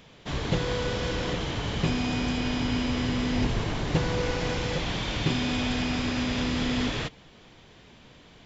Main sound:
slide rail